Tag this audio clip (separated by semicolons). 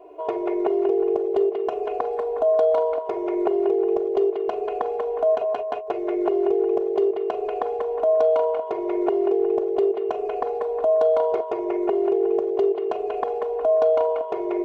Melody; Music; chimes; loop; japanese; ambience